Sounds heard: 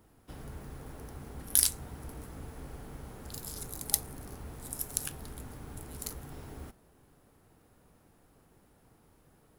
crack